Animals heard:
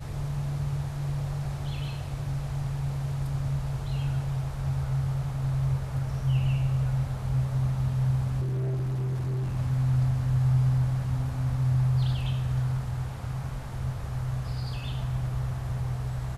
Red-eyed Vireo